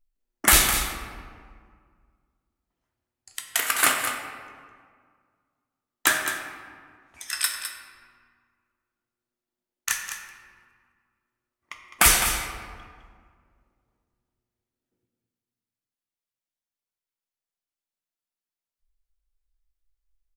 AR15 chambering 2
chambering my rra AR15 .556